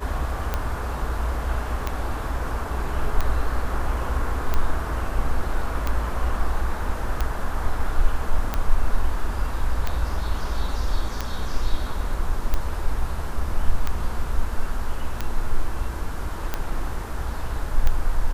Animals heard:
Ovenbird